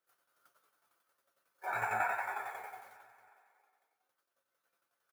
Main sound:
sigh